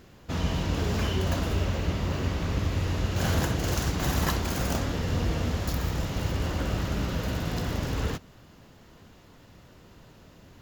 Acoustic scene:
residential area